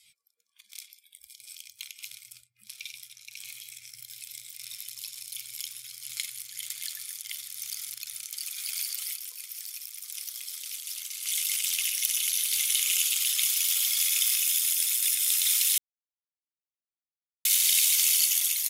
rain stick long
an unprocessed sample of a small rainstick. recorded using Adobe Soundbooth, noise reduction applied to eliminate room hum. Mic: Sterling ST-66 large tube condenser.